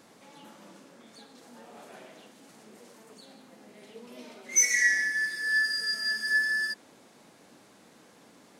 the characteristic whistle of a wandering knife sharpener passing along my neighbourhood in oldtown Seville, soft voices of people in background. This whistling sound used to be common in my childhood, nowadays the trade of sharpening knives is quite rare in south Spain so this sample is kind of anthropological. The Son* PCM M10 internal mics - and the limiter! - did a good job here giving to the sample a nice dynamics
seville, ambiance, spain, whistle, south-spain, oldtown, city, field-recording